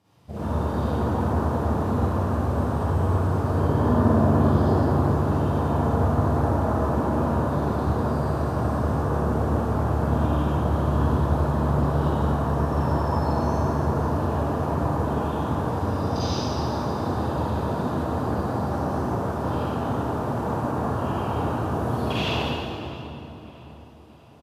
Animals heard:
Black-throated Blue Warbler, Black-throated Green Warbler, Ovenbird, Red-eyed Vireo, Yellow-rumped Warbler